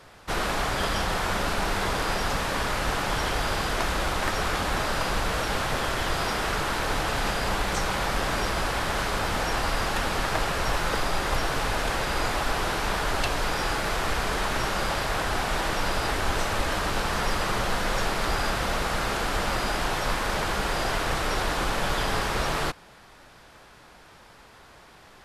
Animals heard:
Rufous-capped Warbler